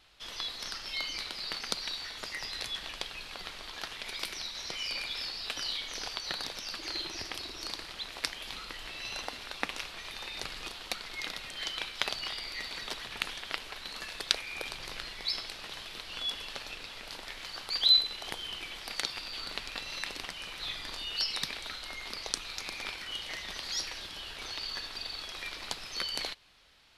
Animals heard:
Apapane, Iiwi, Warbling White-eye